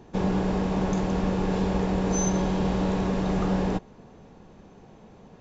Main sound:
pump